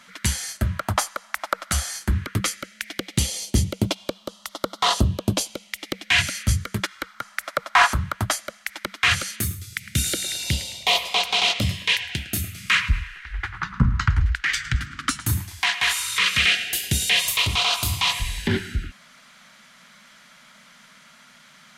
IjonTichy groover drum xp 1 dubreakfiller-rwrk
remix of "groover drum xp 1" added by IjonTichy (see remix link above)
some edits, accelerated, little touch of delay and reverb, phaser, gentle compression.
construction kit consist in 3 individual macro loops:
first - linear, second - syncopated, third - dubreak
beat, breakbeat, delay, dj, dnb, drum, drumandbass, dub, dubstep, effect, fill, filter, funky, groove, loop, percussive, processing, remix, reverb, rhythm, speed, syncopate